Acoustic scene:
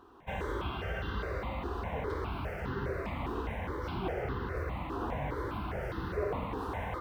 subway station